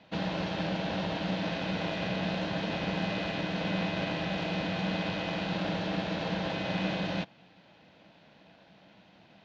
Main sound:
pump